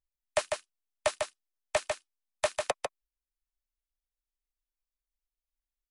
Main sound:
drums